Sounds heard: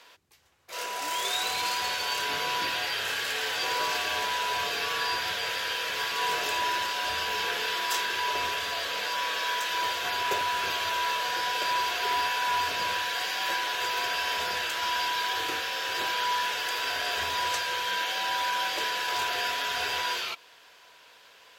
vacuum cleaner